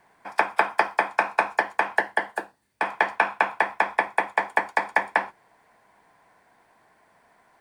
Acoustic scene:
kitchen